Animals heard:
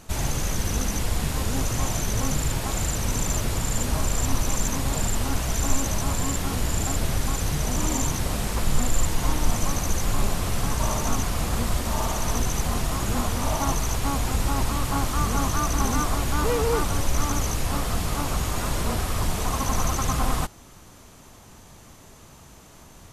Egyptian Goose, Hadada Ibis